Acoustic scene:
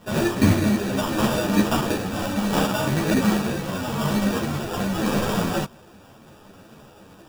cafe